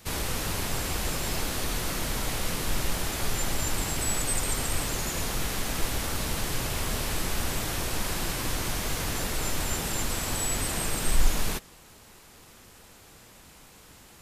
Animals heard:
Golden-crowned Kinglet